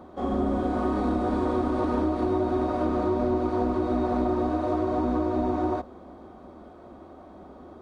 Choir Background Music
Genre: Choir
Trying the Jon Meyer Choir Library.
music, guitar, synth, relax, meditation, choir, background